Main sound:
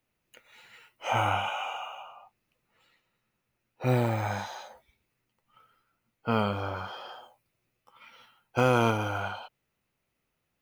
sigh